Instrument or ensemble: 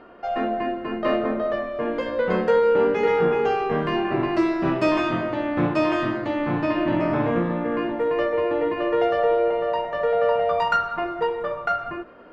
solo piano